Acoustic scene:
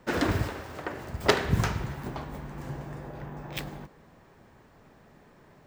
elevator